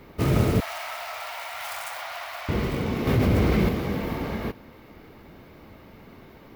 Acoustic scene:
subway station